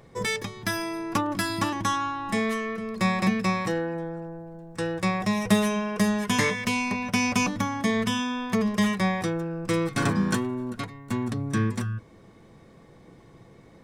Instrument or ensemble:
acoustic guitar